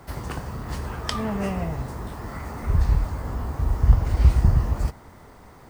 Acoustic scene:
park